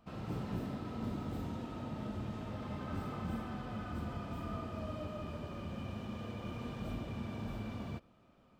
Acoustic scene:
subway station